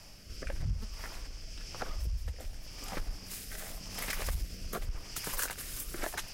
greece naxos walking
A man is walking in a small path near the Kouros of Melanes in the greek island of Naxos. The wind and a fly can be heard as well as each footsteps and the breath of the man.
greece, kouros, walking, wind, melanes, 2011, naxos, walk